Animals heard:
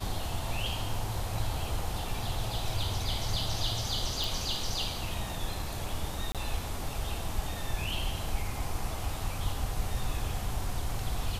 Blue Jay, Eastern Wood pewee, Great Crested Flycatcher, Ovenbird, Red-eyed Vireo